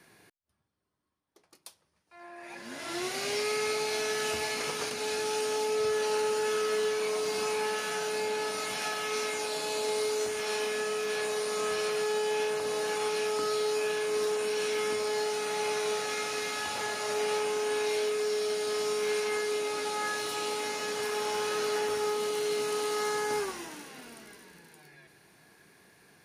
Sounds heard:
vacuum cleaner